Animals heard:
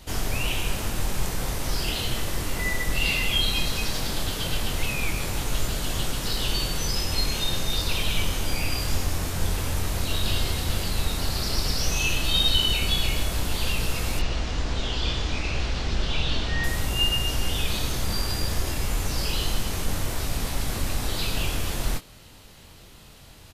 Black-throated Blue Warbler, Black-throated Green Warbler, Hermit Thrush, Red-eyed Vireo, Unknown Mammal